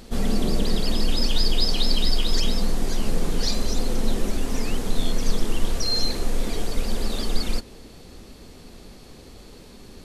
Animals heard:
Hawaii Amakihi, Warbling White-eye